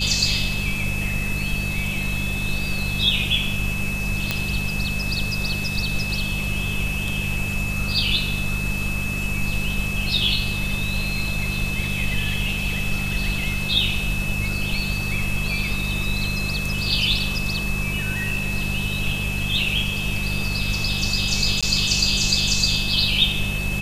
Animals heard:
Eastern Wood pewee, Ovenbird, Red-eyed Vireo, Rose-breasted Grosbeak, Veery, Wood Thrush